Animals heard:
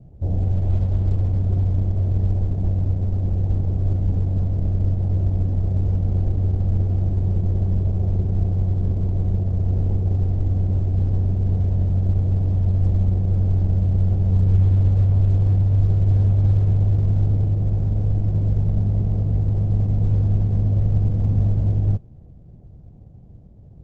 Blue-headed Vireo